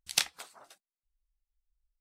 sheets of paper touched and released